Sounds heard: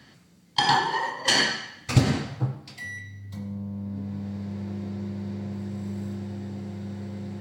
cutlery dishes, microwave